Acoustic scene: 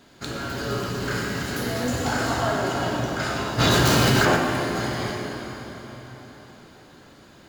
restaurant